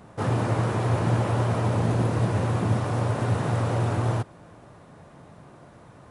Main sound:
wind